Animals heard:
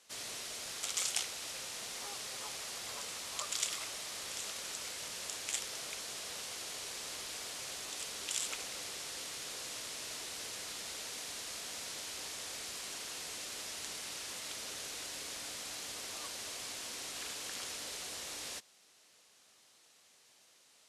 Canada Goose